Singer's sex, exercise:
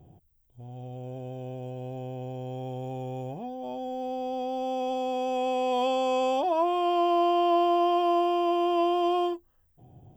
male, long tones